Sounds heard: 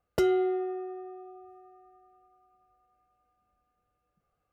dishes and pots and pans, domestic sounds and home sounds